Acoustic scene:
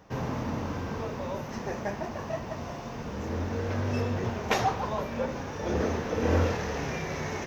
street